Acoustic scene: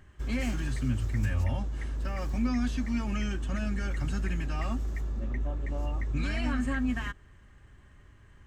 car